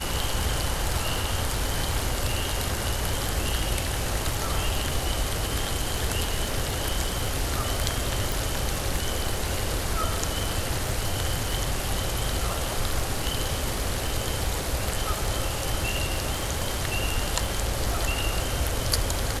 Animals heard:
Canada Goose